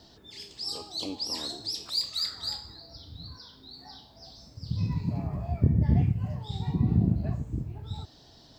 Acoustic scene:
park